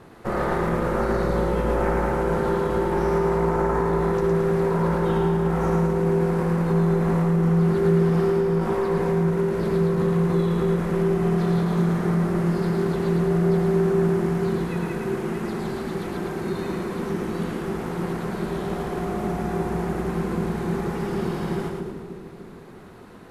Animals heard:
American Goldfinch